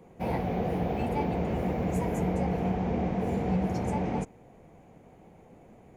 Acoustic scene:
subway